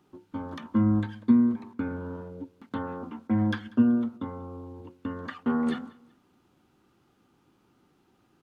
I played some of the mission impossible intro. Changed it up a bit and edited the audio. I speeded up the audio, reversed a few things and tuned down the volume.
loop, impossible, style, guitar, action, bass, mission